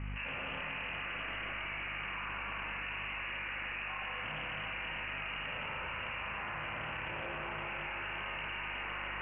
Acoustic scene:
kitchen